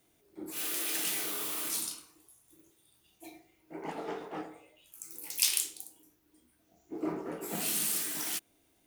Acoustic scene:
restroom